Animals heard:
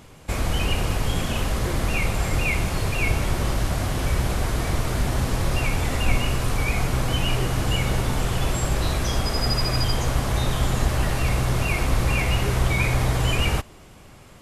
American Robin, Song Sparrow